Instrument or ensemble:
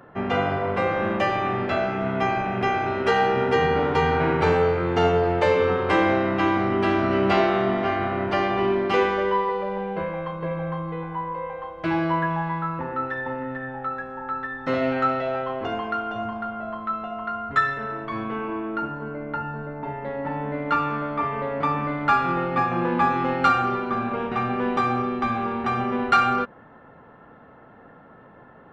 solo piano